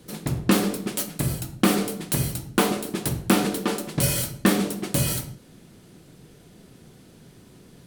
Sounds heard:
drum, drum kit, percussion, musical instrument, music